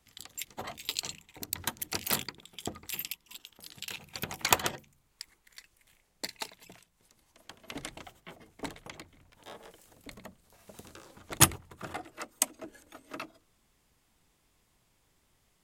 Locked Door
Recoreded with Zoom H6 XY Mic. Edited in Pro Tools.
Opening a doorlock with keys.
door, opening, keys, noise, lock, wooden